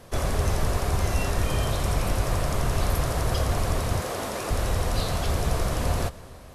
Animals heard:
Gray Catbird, Wood Thrush